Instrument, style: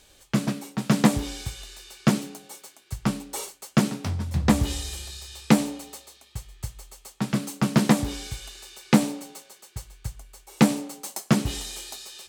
drum kit, rock